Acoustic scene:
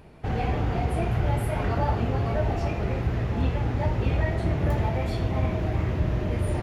subway